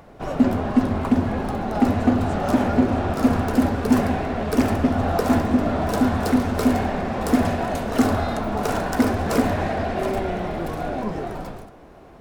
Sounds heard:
crowd, human group actions